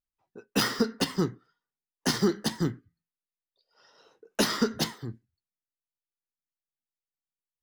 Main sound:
cough